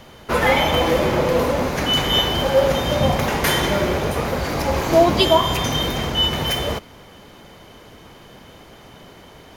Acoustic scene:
subway station